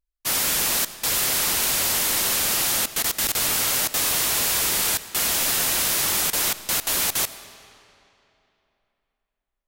Generated white noise done in Audacity. Few muted sections simulate breakup.